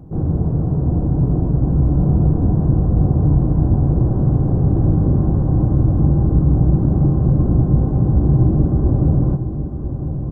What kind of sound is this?
Dark Emptiness 019
cinematic, game, atmo, soundscapes, ambient, oscuro, dark, experimental, tenebroso, effects, flims, sound